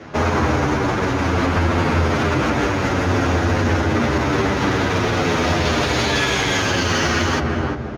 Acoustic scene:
street